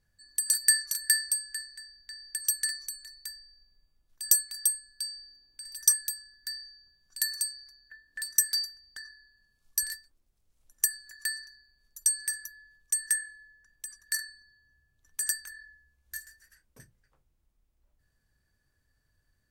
Studio recorded bell microphone schoeps Ortf mixed with Neuman U87
Bells, Foley, Studio